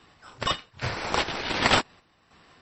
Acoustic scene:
kitchen